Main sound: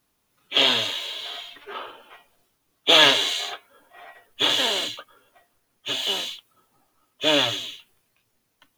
sniff